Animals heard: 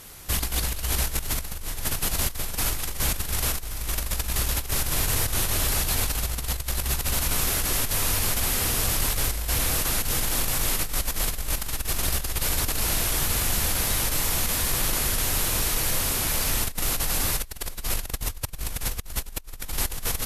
Hawaii Amakihi